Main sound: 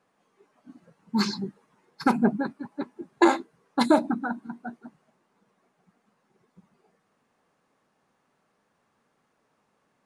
laughter